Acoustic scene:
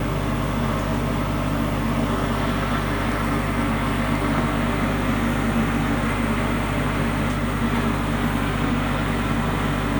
kitchen